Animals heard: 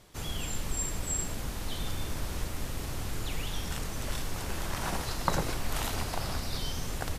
Black-throated Blue Warbler, Blue-headed Vireo, Golden-crowned Kinglet